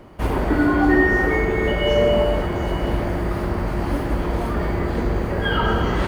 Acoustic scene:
subway station